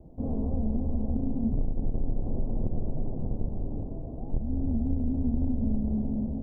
So this is an alien sci-fi ambient soundtrack that i made, it is very mysterious and spooky, reminds me of the game lost planet or the movie ALIEN. just like somewhere in an abandoned space jail station lost in space.
i compose ambient for indie movies and electronic music.